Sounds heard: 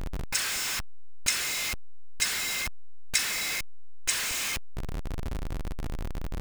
clock, mechanisms